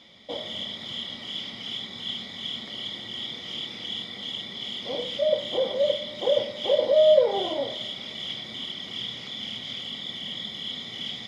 Heard a Barred Owl calling in my backyard. Grabbed my Zoom H4n with Audio-Technica AT897 shotgun mic and started recording. Did some minor equalization to soften the higher frequencies and roll off the low end.
Crickets are chirping in the background, a few other insects make some sounds. Soft droning of a couple planes flying by and vehicles from a highway about a mile away, but do not overpower the Barred Owl.
H4n, Zoom, Audio-Technica, barred, owl, night, bird, Barred-Owl, AT897, nature